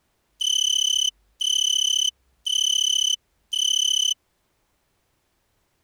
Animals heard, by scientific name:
Oecanthus pellucens